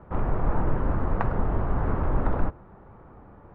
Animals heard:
Black-throated Green Warbler